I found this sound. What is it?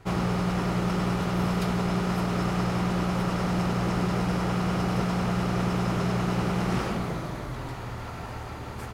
Garbage truck compacting garbage
Stop garbage truck and engine being used to compact the trash from the hopper. Recorded with Zoom H1.
Caminhão de lixo parado e motor sendo usado para compactar o lixo da caçamba. Gravado com Zoom H1.
container, engine, garbage, rubbish, trash, truck